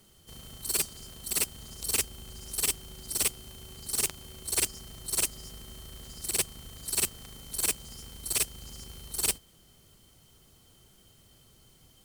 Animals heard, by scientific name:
Pholidoptera macedonica